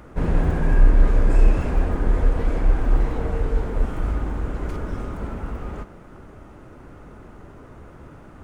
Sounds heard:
subway and metro and underground, rail transport, vehicle